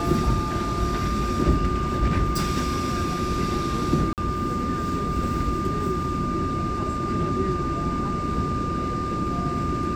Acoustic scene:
subway